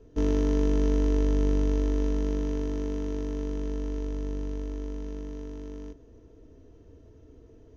PPG 014 Sustained Organwave G#1
This sample is part of the "PPG
MULTISAMPLE 014 Sustained Organwave" sample pack. The sound is similar
to an organ sound, but at the start there is a strange attack
phenomenon which makes the whole sound weird. In the sample pack there
are 16 samples evenly spread across 5 octaves (C1 till C6). The note in
the sample name (C, E or G#) does not indicate the pitch of the sound
but the key on my keyboard. The sound was created on the Waldorf PPG VSTi. After that normalising and fades where applied within Cubase SX & Wavelab.